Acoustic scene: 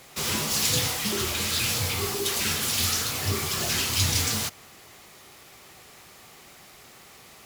restroom